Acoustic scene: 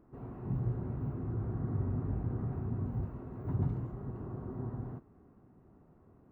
car